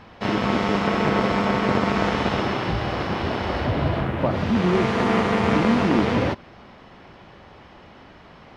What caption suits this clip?
radio fuzz6
Another static radio fuzz.